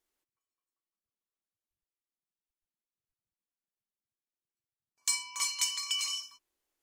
Steel, hollow pipe on concrete, Indoor, 8 impacts
Dropping a hollow steel pipe on a concrete floor.
RAW recording
Recorder: Zoom H6 with XY capsuel
ting, hit, blacksmith, clang, pipe, metallic, rod, impact, metal, foley, strike